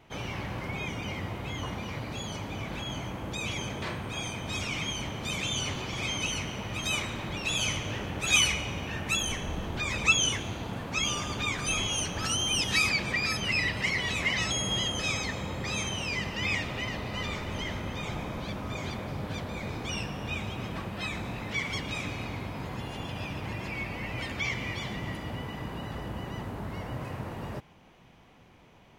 Small flock of seagulls, 10-15, flying round making noice. Aprox. 3-50 m from my Zoom H4N. Recorded in a city. City ambience and some from a nearby building site.
birdnoice, birds, field-recording, flock, seagull